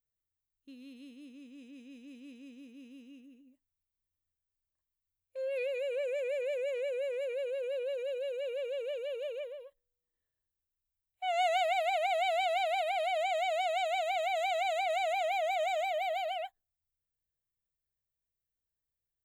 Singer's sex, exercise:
female, long tones